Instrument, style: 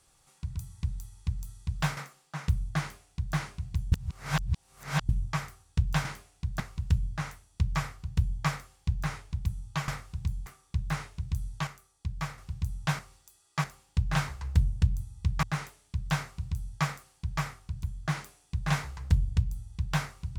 drum kit, rock